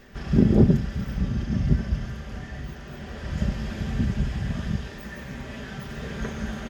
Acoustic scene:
street